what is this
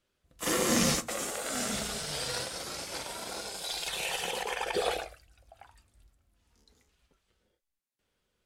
Balloon-Deflate-01-Bubbles
Balloon deflating and submerging in water. Recorded with Zoom H4
balloon, bubbles, deflate